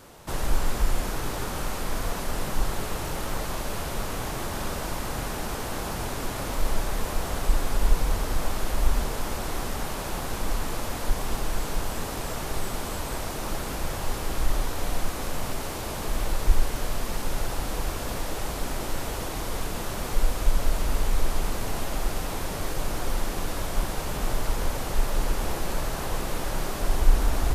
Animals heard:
Golden-crowned Kinglet